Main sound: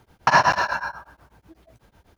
sigh